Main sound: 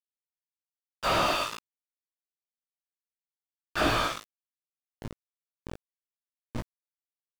sigh